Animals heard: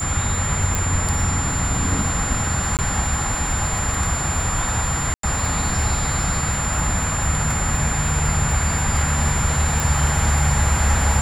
Common Yellowthroat, Song Sparrow